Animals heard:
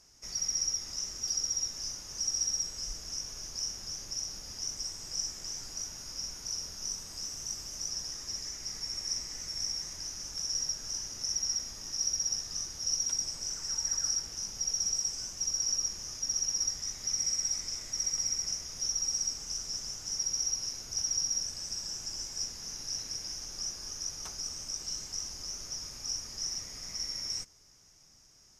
Black-faced Antthrush, Great Antshrike, Plumbeous Antbird, Thrush-like Wren, unidentified bird